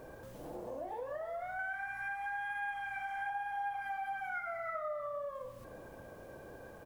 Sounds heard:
dog, domestic animals and pets, animal